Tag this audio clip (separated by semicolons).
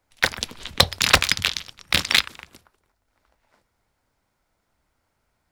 rocks; tumble; dropped